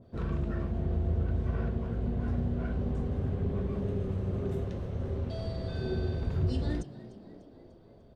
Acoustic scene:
bus